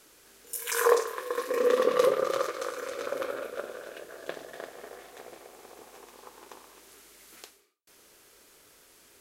pouring bier
pouring a glas of beer
beer, glass, pouring